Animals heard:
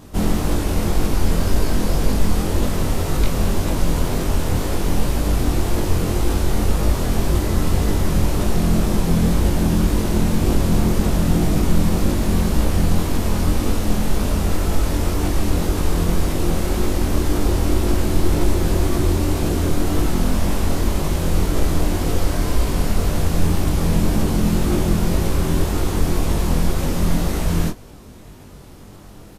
Yellow-rumped Warbler